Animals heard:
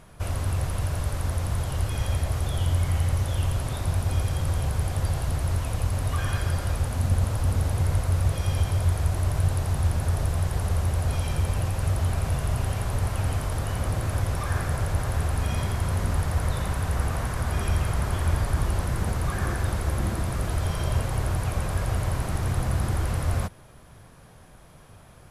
Blue Jay, Red-bellied Woodpecker